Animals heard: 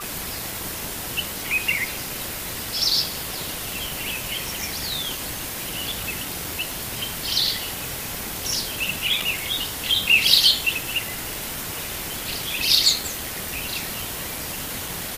Brimstone Canary, Common Bulbul